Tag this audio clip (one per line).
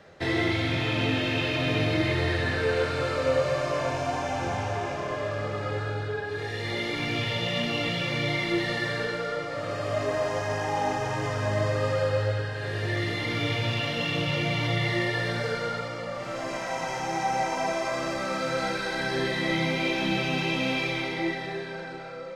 sample
Fm
orchestral
dramatic
Strings
movie
vibrant
F6
violin
theme
C7
ambience
film
cinematic
Fmaj7
loop
atmosphere
C6
Cmaj7
string-ensemble
slow
instrumental
Cm
warm
classical
music
F7
intro
orchestra